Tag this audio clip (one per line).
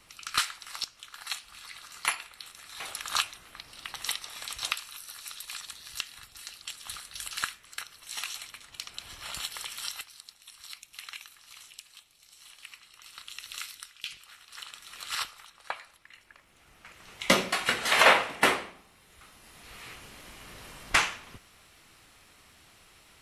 field-recording
poznan
preparing-drink
refrigerator